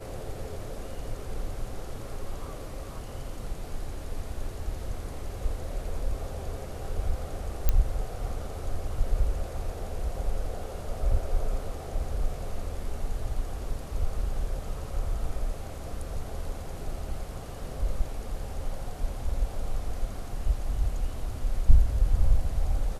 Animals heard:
Canada Goose